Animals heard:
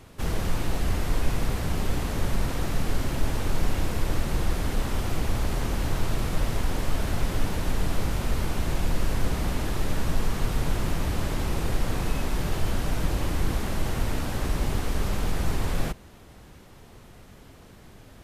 Hermit Thrush